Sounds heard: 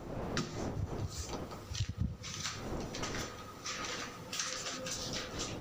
footsteps